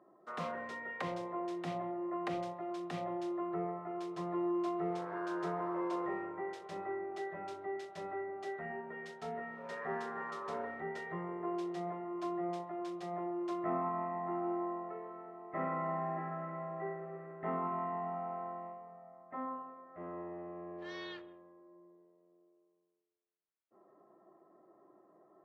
Stepper - Piano Music with drums and a cow
There's Moos and drums and piano in this music.
Loop version available too.
Cheers!
cow, moo, bgm, game, happy, rubbish, end, humor, bright, reverb, music, finalize